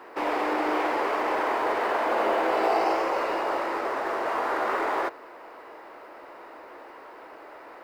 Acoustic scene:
street